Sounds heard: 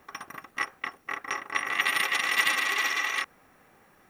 coin (dropping), domestic sounds and home sounds